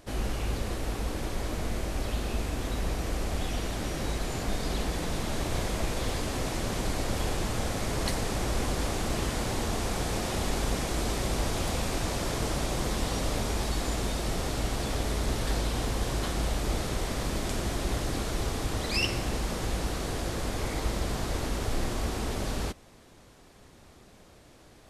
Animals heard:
Great Crested Flycatcher, Red-eyed Vireo, Song Sparrow